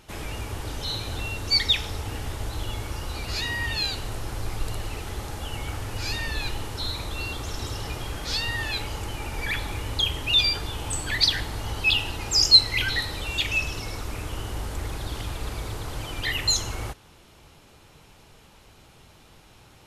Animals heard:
Eastern Towhee, Gray Catbird